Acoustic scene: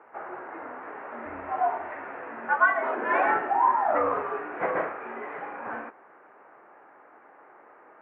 cafe